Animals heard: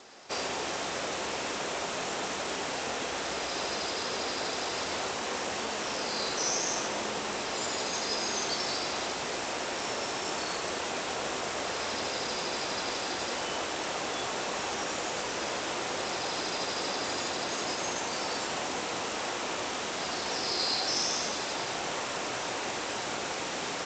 Black-throated Blue Warbler, Black-throated Green Warbler, Brown Creeper, Dark-eyed Junco